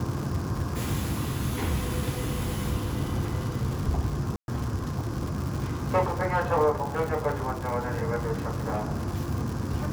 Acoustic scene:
subway